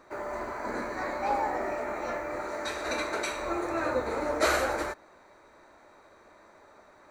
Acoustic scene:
cafe